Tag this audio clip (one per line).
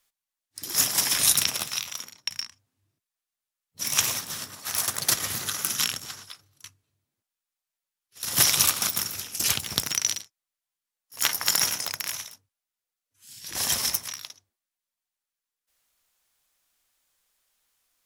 abstract
design
foam
plastic
polyfoam
sfx
sound
styrofoam